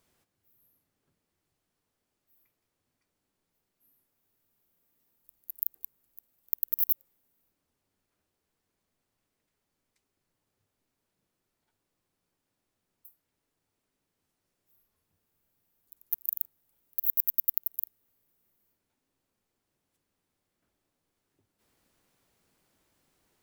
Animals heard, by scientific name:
Platycleis affinis